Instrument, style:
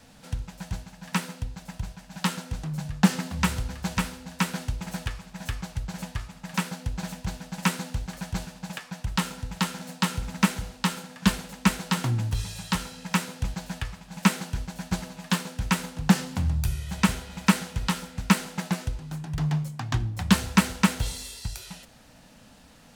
drum kit, latin